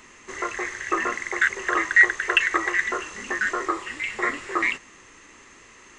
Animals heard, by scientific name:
Boana bischoffi, Boana faber, Leptodactylus latrans